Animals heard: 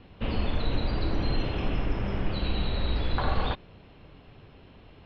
Red-eyed Vireo, Winter Wren, Yellow-bellied Sapsucker